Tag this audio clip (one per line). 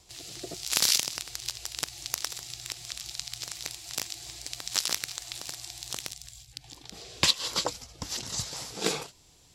dune
pour
walk
movement
scrabble
move
sand
motion